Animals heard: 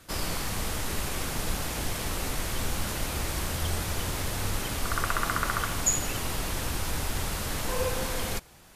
Northern Flicker, Pacific-slope Flycatcher